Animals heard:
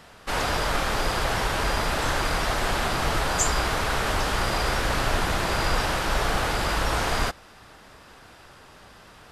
Rufous-capped Warbler